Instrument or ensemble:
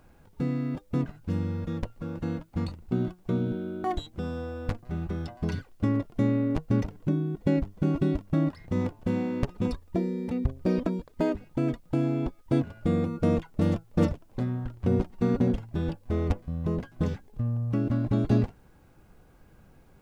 acoustic guitar